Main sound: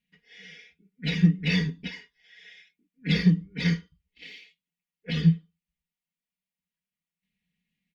cough